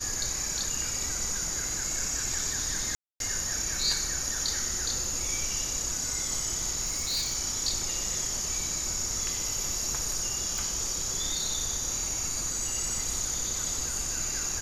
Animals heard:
Buff-throated Woodcreeper, Hauxwell's Thrush, Long-winged Antwren, Piratic Flycatcher, unidentified bird